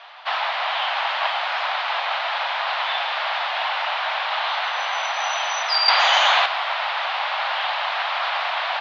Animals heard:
Black-throated Green Warbler, Red-eyed Vireo